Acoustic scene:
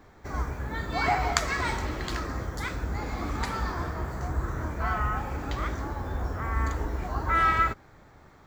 park